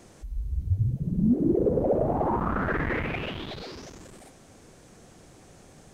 Time space transfer - sound two - made with clavia nordlead 2 and recorded wwith fostex fv16